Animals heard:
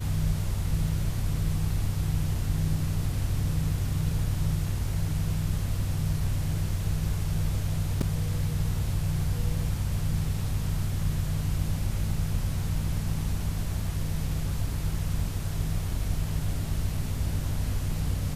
Mourning Dove